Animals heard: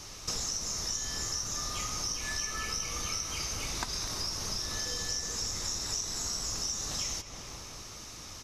Bluish-fronted Jacamar, Cinereous Tinamou, Gray-fronted Dove, Undulated Tinamou, White-winged Becard